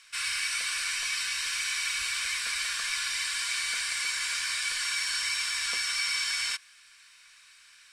Electric Kettle Shriek
An electric kettle starting to boil - it has a high-pitched shrieking effect great for layering into sound design. I've used this in a couple horror trailer pieces. Enjoy!
Recorded with a Zoom H4n.
coffee, sound-design